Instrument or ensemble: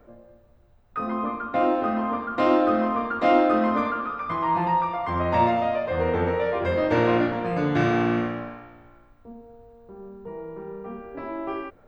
solo piano